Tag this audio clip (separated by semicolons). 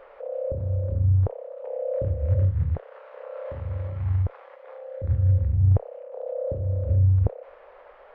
Alien; Deep; Drone; Effect; Engine; Film; Foley; Fx; Game; Movie; SciFi; Sfx; Ship; Space; Spaceship; Universe